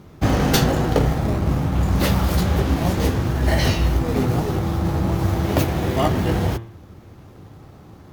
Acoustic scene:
bus